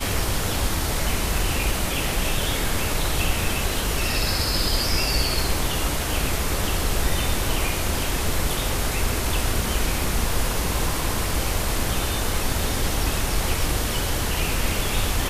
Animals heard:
Black-headed Grosbeak, Orange-crowned Warbler